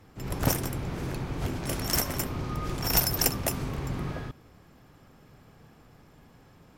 This is the sound produced by the movement of a H2 recorder bag.
Ambience sound and sounds from movement with a little bag is perceived.
recorder, UPF-CS12